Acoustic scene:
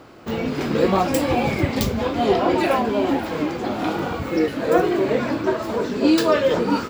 park